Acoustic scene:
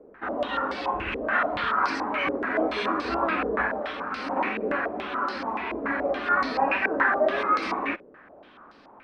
restaurant